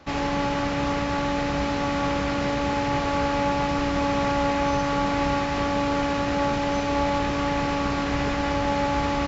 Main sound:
fan